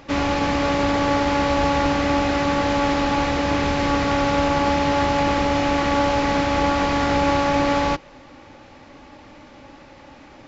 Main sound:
fan